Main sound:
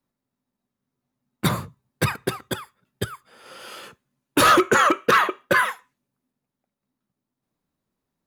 cough